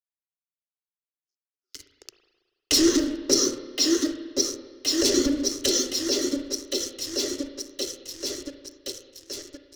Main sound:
cough